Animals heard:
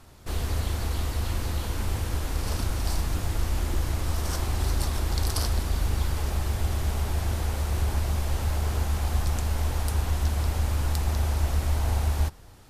Ovenbird